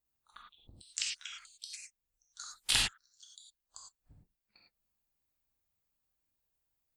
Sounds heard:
chewing and mastication